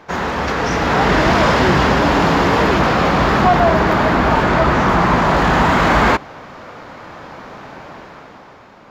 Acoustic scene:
street